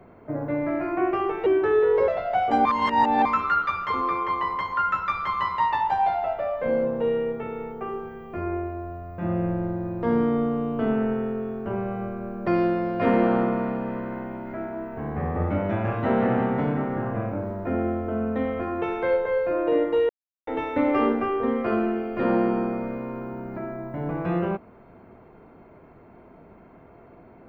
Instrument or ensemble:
solo piano